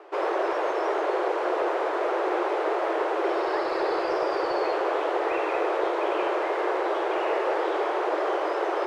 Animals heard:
Black-headed Grosbeak, Hermit Warbler, Orange-crowned Warbler